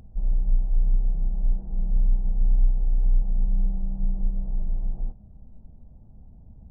LAYERS 023 - Industrial drone-38
I took for this sound 4 different machine sounds: a wood milling machine, a heavy bulldozer sound, a drilling machine and some heavy beating sounds with a hammer. I convoluted the four sounds to create one single drone of over one minute long. I placed this sound within Kontakt 4 and used the time machine 2 mode to pitch the sound and there you have the Industrial drone layer sound. A mellow drone like soundscape... suitable as background noise. Created within Cubase 5.
background, drone, industrial, multisample, soundscape